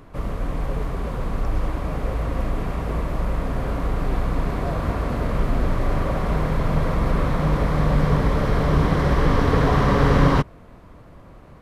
STREET AMBIENCE-YORK 2015
Recorded with a Sharp minidisc recorder and a home-made 3-D imaging microphone, this street recording was made on the road known as Lord Mayor's Walk in York during Fresher's week 2015 outside St John's University. it was evening and the traffic was light.